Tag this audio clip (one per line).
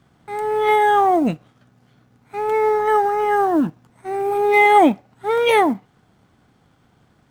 cat
animal